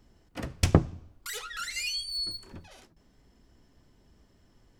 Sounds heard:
squeak